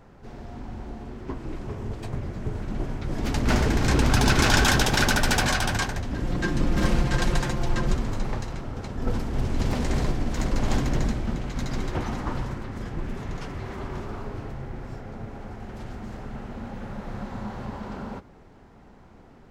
polish tram 105N
105n, streetcar, tram